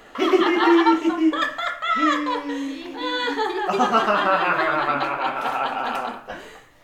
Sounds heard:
laughter, human voice